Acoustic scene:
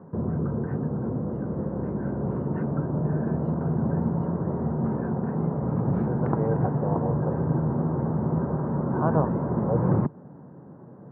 car